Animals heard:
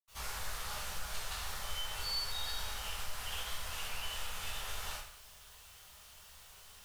Hermit Thrush, Scarlet Tanager